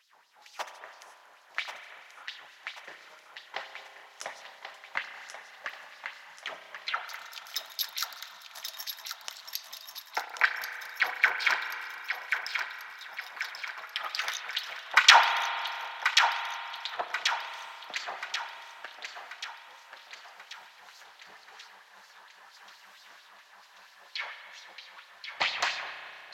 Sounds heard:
door open close, footsteps, keychain